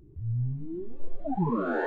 Various samples morphed with FL Studio's granulizer.